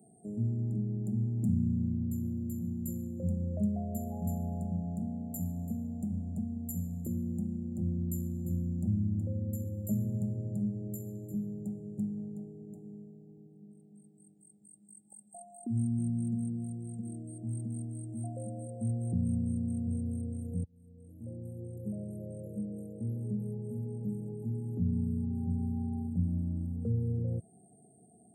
Ethno Ambience
Ethno Ambient Music Background
music, ethno, ambient, atmosphere